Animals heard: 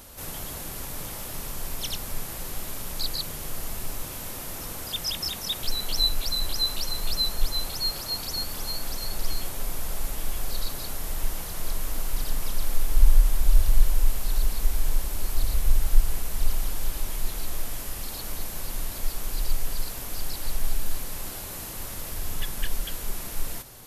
American Pipit, Gray-crowned Rosy-Finch